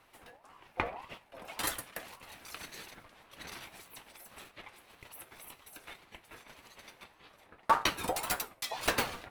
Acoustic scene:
kitchen